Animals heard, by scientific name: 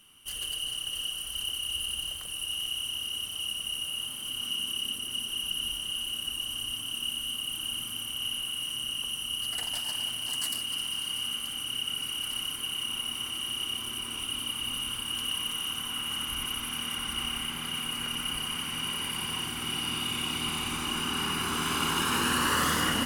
Oecanthus pellucens